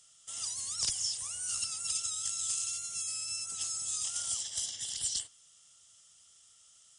OP Bohrer 10
Geräusche aus einem Operationssaal: Drill noise with clinical operating room background, directly recorded during surgery
usche, clinical, noise, OP, Operationssaal, OR, Ger, surgery, Klinischer, Theater, Operating